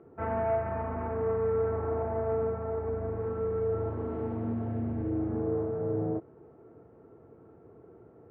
A sound generated in the software synthesizer Aalto, recorded live to disk in Logic and edited in BIAS Peak.
synthesized, abstract, ominous, metallic, resonant, soundscape